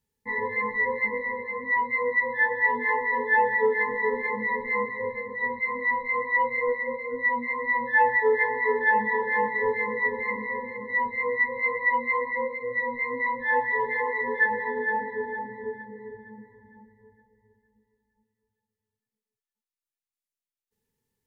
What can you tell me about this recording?
OK, some un-nerving suspense music for your creative productions, hope you enjoy :)
Created with free VST plugin Fury800 High Strings
sound, horror, drama, anxious, creepy, terrifying, thrill, music, erie, macabre, spooky, terror, Gothic, phantom, suspense, weird, scary, backing, haunted